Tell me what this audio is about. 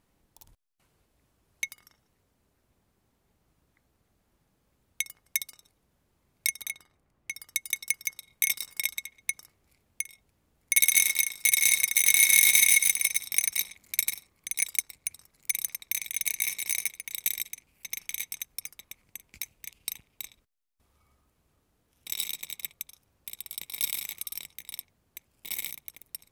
arroz cayendo
drop, arroz, ceramica, vaso, close-up, rice, tela